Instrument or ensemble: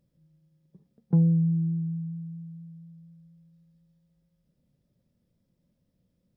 electric guitar